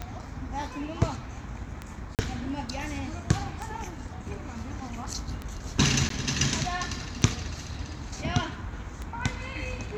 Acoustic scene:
residential area